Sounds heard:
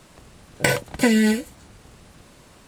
fart